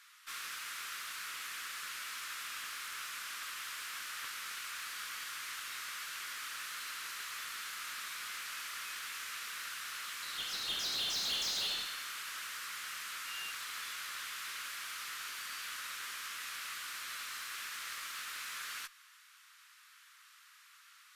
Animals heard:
Hermit Thrush, Ovenbird